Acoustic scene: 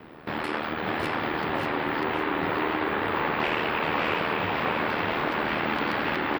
bus